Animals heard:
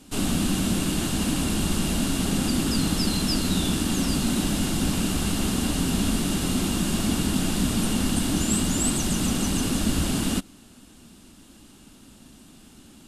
Cabanis's Ground-Sparrow